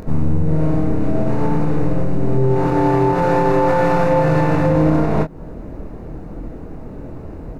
A kind of calling as the voice returns realizing it is ones own.